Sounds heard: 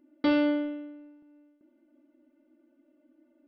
piano, keyboard (musical), musical instrument, music